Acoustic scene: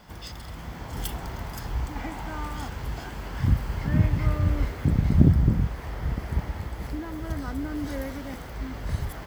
residential area